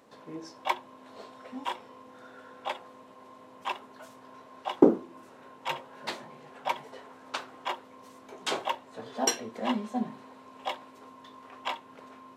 A Dictaphone placed right next to a ticking clock with some mild room sounds in the background